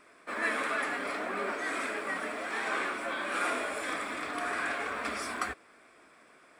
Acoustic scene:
restaurant